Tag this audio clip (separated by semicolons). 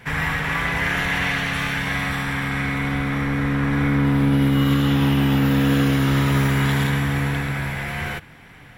by; group; pass; snowmobiles